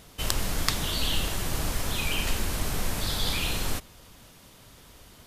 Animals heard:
Red-eyed Vireo